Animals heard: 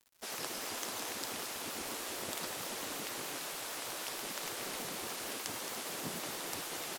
Winter Wren